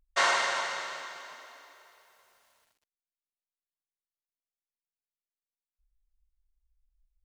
A recreation of the typical MGS detected lead.
alert, detected, gear, Metal, solid